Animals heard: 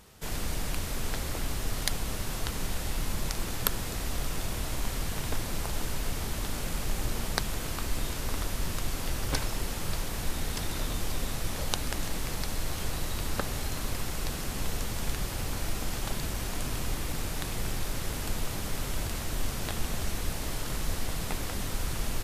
Winter Wren